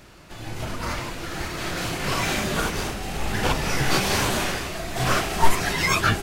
Processed vocals in a sea of...